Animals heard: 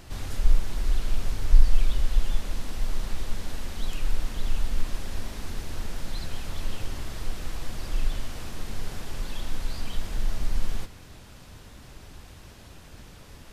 Red-eyed Vireo